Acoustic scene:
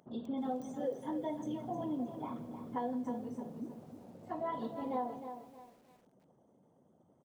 bus